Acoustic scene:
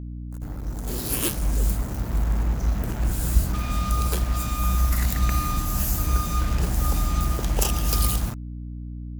residential area